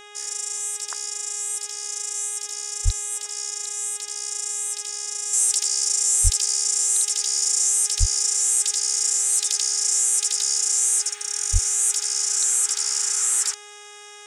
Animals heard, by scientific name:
Amphipsalta zelandica